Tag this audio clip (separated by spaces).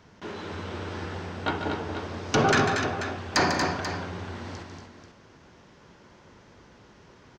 closing door folly lock locking